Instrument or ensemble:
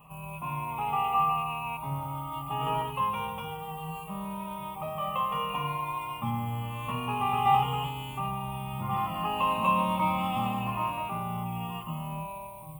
accompanied violin